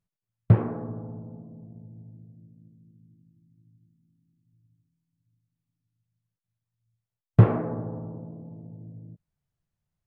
timpano, 71 cm diameter, tuned approximately to A.
played with a yarn mallet, about 1/4 of the distance from the center to the edge of the drum head (nearer the center).
drum, drums, timpani, flickr, percussion